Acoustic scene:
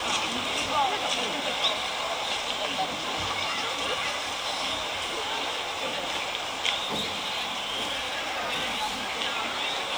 park